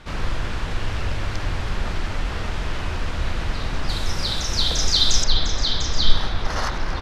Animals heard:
Ovenbird